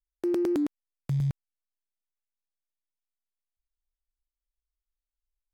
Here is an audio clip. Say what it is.
Quickly made in LMMS.